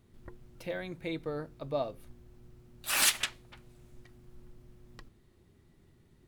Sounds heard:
tearing